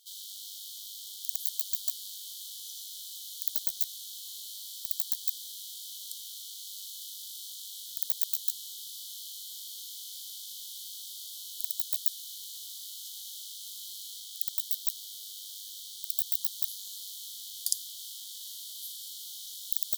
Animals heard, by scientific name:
Poecilimon deplanatus